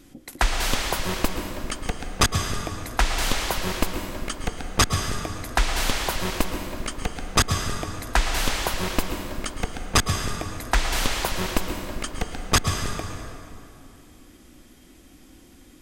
dead funk
beat, harsh